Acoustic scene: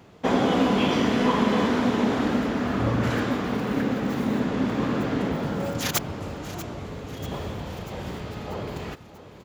subway station